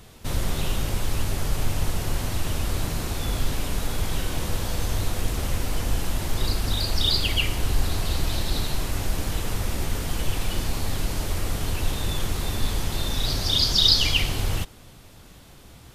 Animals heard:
Blue Jay, Magnolia Warbler, Mourning Warbler, Red-eyed Vireo